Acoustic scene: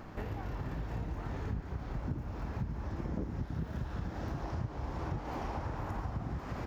street